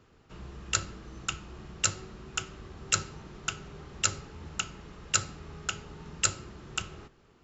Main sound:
valve